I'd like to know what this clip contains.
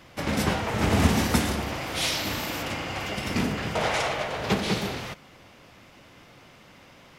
trash sound polution